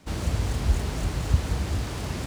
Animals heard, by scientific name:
Chorthippus apricarius